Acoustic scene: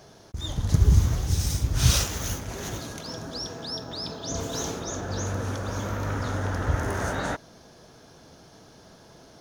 residential area